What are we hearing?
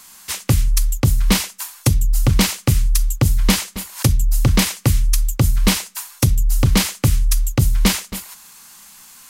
Created in Hydrogen and Korg Microsampler with samples from my personal and original library.Edit on Audacity.
bpm, drums, pack, korg, free, fills, loop, library, groove, pattern, edm, sample, beat, kick, hydrogen, dance